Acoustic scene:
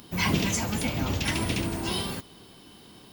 bus